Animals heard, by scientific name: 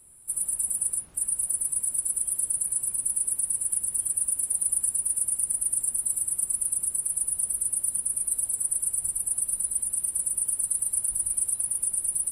Tettigonia viridissima